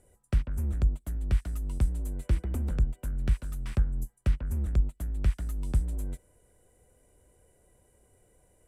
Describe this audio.
Deep EDM Loop by DSQT 122 bpm
I did this on a Sunday morning. It has a Sunday sound to it. It also has a Sunday-ish tempo of just 122 bpm. Some sort of bass filled EDM music loop which I hope you'll enjoy!